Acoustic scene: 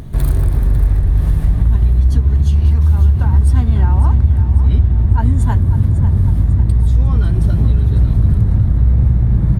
car